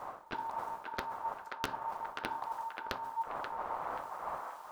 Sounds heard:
walk and footsteps